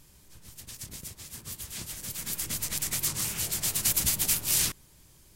I'm scratching my head. Recorded with Edirol R-1 & Sennheiser ME66.